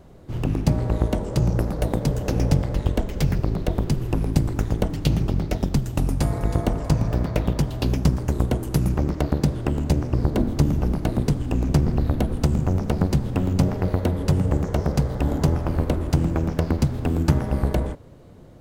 An extension to a previous track I uploaded. The battle has begun but the war isn't over yet. You can hear some congas (African drums) in the background as well.
Made using FL Studio and mostly using reFX Nexus-plugin